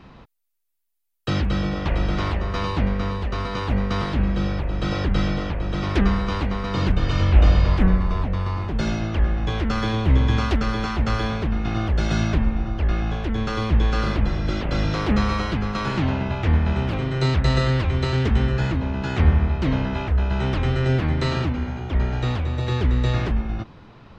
Piano with The Bends
This is a melody i wrote in piano-roll, underneath .
looking for variations i sent the score to FLP Studio's RIFF Machine and
this is a version it spit-out. lol,, its so weird and strange.... GOOD!!
bend, concert-grand, drama, melody, piano